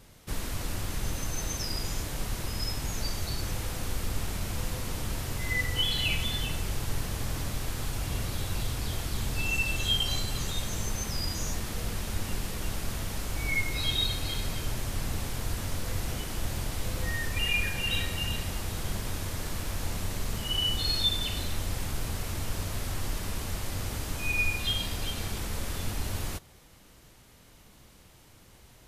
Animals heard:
Black-and-white Warbler, Black-throated Green Warbler, Hermit Thrush, Ovenbird